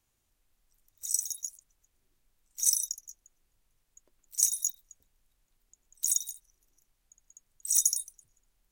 Payal Anklet Jewelery2
Some jewellery sounds
Payal, Anklet, Jewellery